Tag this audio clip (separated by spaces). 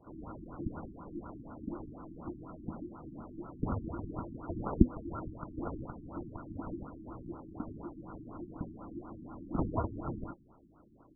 esmuc garbage pipe rubbish trash